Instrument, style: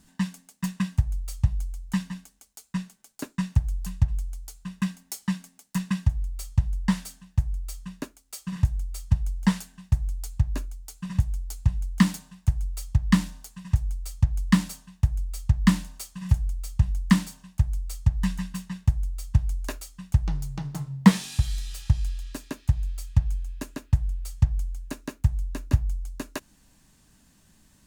drum kit, afrobeat